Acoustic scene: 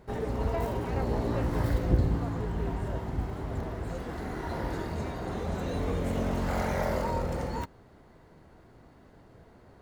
street